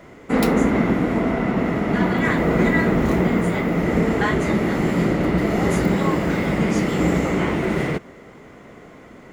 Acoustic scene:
subway